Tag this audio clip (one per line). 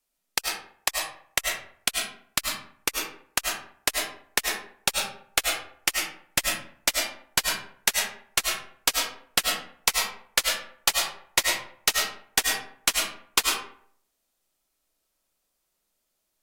drums
Dub
electro
hihat
open
house
hi-hat
closed
drum
hihats
4x4-Records
Dubstep
minimal
hi
hats
hat
hi-hats